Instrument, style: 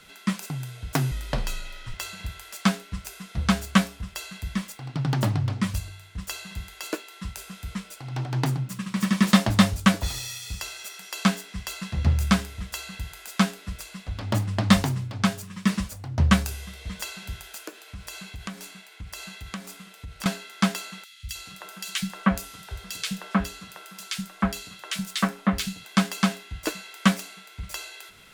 drum kit, latin